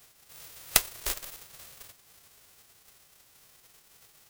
17 taśma pisk
records, oneshot, punch, zoom,